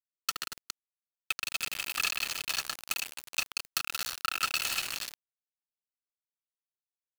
Glass mancala pieces being dropped into a wooden board.
mancala, wood, clatter, glass, game